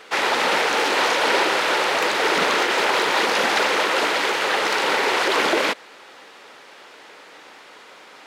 Small river noise, recorded at Tromso, NOrway. Primo EM172 capsules inside widscreens, FEL Microphone Amplifier BMA2, PCM-M10 recorder
ambiance, stream, nature, river, norway, field-recording, creek, water